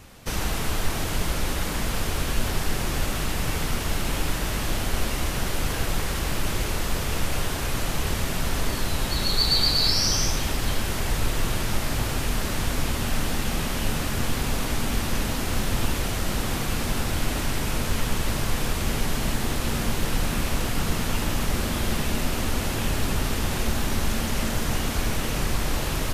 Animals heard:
Black-throated Blue Warbler